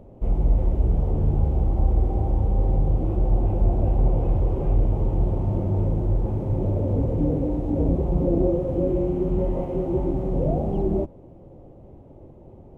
distant music festival
a very distant recording, about 350 meter from the source, of a music festival in Amsterdam. The festival, Appelsap, was held on August 10th 2013 in the Oosterpark (municipal park) with 10,000 visitors in attendance. recording made from the roof of a 4 floor building.
EM172-> Battery Box-> TC SK48.